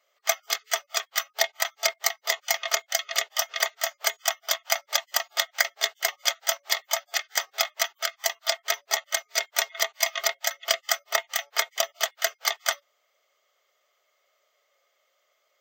Mechanical Clock Movement Ticking
2 minutes of ticking and tocking. There are some nice secondary clicks and slides. Blue Yeti